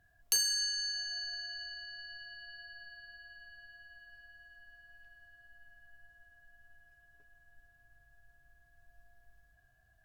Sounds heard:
chime, bell